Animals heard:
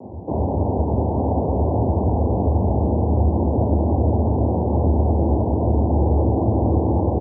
Black-throated Green Warbler